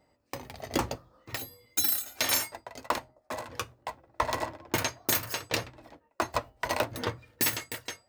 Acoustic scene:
kitchen